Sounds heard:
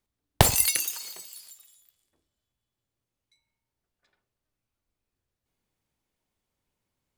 shatter, glass